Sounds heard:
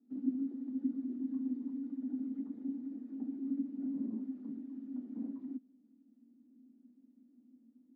running water